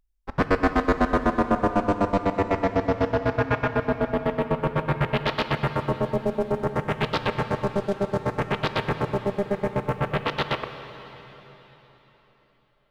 Rhythmically gated, slow, dropping filter sweep with periodic cutoff modulation from a Clavia Nord Modular synth.
fx, slow, sweep, rhythmic, drop, filter, modular, bleep, nord, synth, gated, clavia